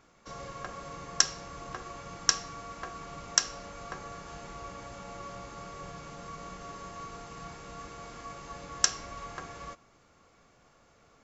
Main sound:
valve